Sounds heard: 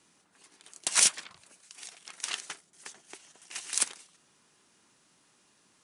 tearing